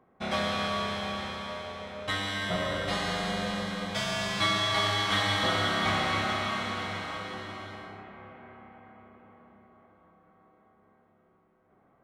Prepared Piano 3
Created in u-he's software synthesizer Zebra, recorded live to disk in Logic, processed in BIAS Peak.
prepared-piano, synthesized, metallic, abstract, processed